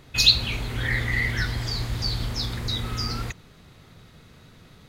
Nightingale song
Well, I gave it another try and managed to record another nightingale, this time near the river Leine. One can also hear a bloke running by, a distant train and some other birds, like a blackcap and a blackbird.
This nightingale was singing its song in the evening in the undergrowth next to a river in the south of Hannover / Germany, on the 20th of May 2007. I managed to record all this with the Sony HiMD MiniDisc Recorder MZ-NH 1 in the PCM mode and the Soundman OKM II with the A 3 Adapter.